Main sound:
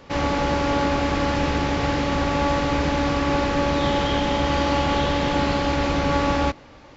fan